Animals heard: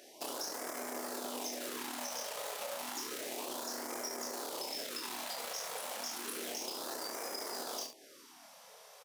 Eastern Chipmunk, Yellow-rumped Warbler